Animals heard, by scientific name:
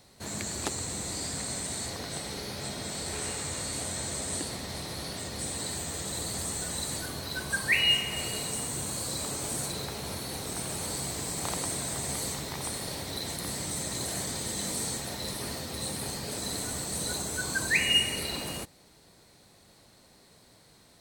Haemopsalta rubea